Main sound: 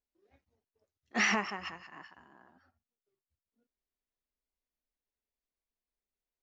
laughter